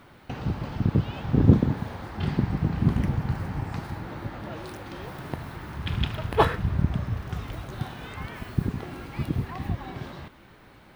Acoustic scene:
residential area